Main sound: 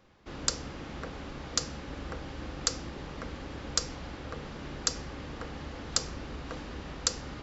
valve